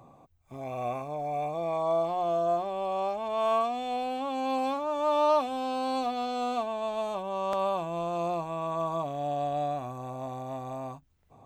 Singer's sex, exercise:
male, scales